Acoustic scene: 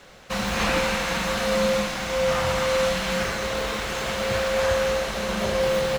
elevator